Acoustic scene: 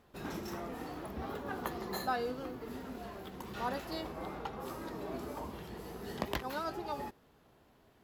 crowded indoor